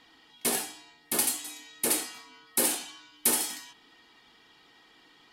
Steel Disk Bounce Multiple
Impact, Plastic, Bang, Steel, Tools, Crash, Tool, Hit, Boom, Friction, Smash, Metal